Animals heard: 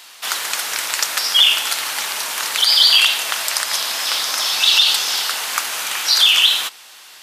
Ovenbird, Red-eyed Vireo